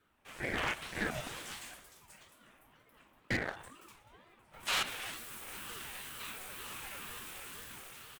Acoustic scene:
restroom